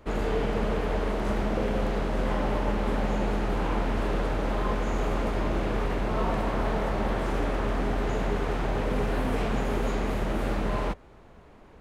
Atmo Sound in Central Station. Frankfurt/M, Germany.